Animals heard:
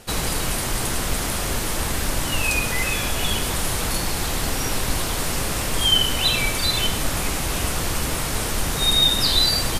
Hermit Thrush